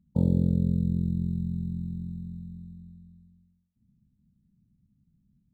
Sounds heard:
bass guitar, guitar, plucked string instrument, musical instrument, music